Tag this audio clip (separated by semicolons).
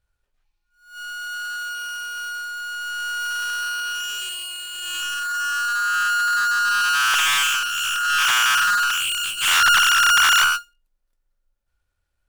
clarinet; F6; good-sounds; neumann-U87